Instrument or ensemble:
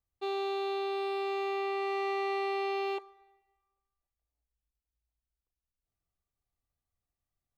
accordion